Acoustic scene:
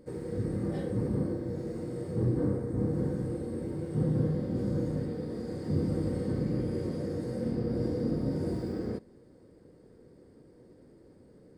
subway